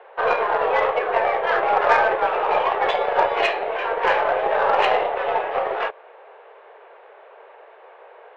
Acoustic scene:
restaurant